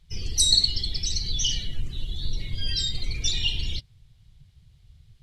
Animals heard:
Hawaii Amakihi, Iiwi, Warbling White-eye